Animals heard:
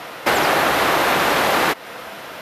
White-crowned Sparrow